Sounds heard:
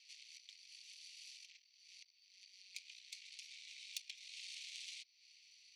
wardrobe drawer open close